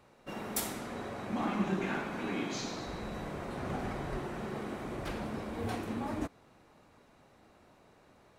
London Underground Boarding and Interior
London Underground train approaches Waterloo tube station before boarding and doors close. Further recording of the train interior.
Recorded using Zoom H6n with MS module.